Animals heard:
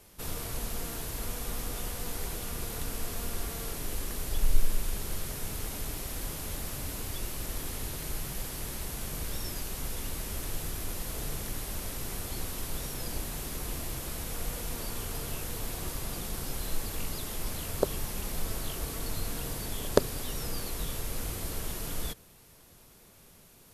Eurasian Skylark, Hawaii Amakihi